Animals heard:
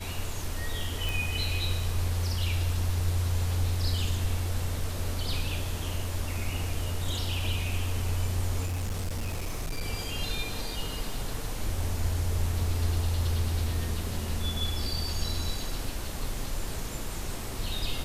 Black-throated Green Warbler, Blackburnian Warbler, Hermit Thrush, Red-eyed Vireo, Scarlet Tanager, Unknown Mammal